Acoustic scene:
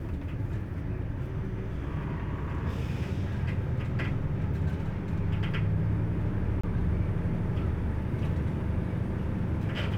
bus